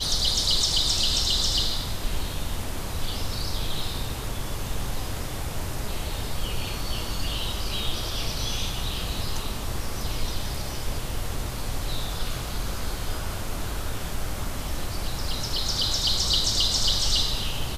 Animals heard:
Black-throated Blue Warbler, Black-throated Green Warbler, Chestnut-sided Warbler, Mourning Warbler, Ovenbird, Red-eyed Vireo, Scarlet Tanager